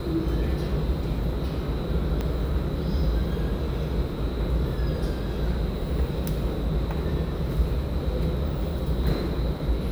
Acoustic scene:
subway station